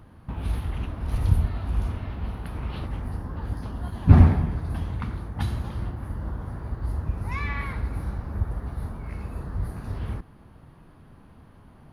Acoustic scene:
park